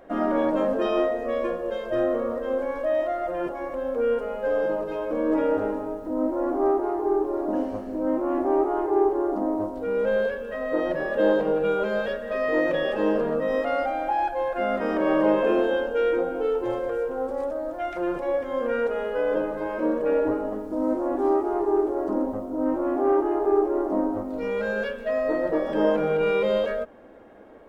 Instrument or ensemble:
wind octet